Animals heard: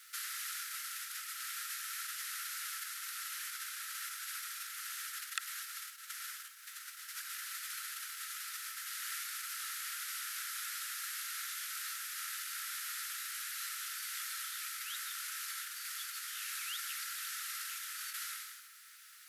Eurasian Skylark